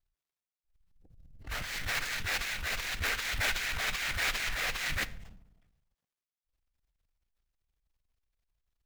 brushing carpet
cleaning, house, housework